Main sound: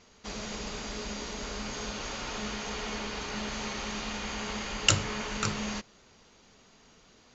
valve